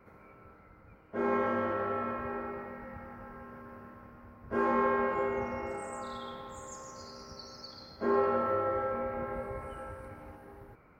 Bells Bong
Recording of a bell tower. Some birdsong in the track.
ringing, dong, ring, chime, tower, clanging